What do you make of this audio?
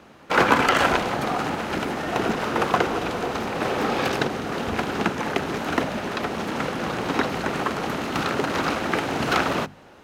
ice seekonk river
Ice floe breaking as it hits the shore of the Seekonk River in Providence, Rhode Island, USA. This recording contains three takes, from different positions. Recorded with a Sony PCM-D50. 120-degree mic pattern (wide stereo image). Some editing and compression/limiting has been applied.